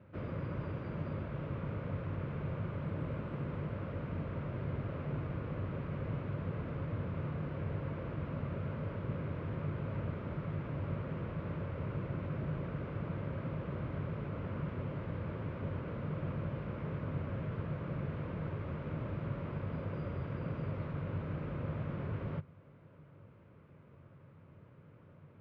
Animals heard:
Blackpoll Warbler, Yellow-rumped Warbler